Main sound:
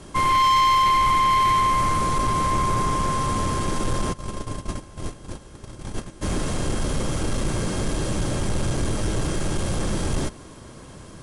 piano